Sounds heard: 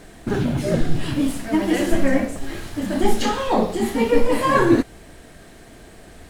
laughter, human voice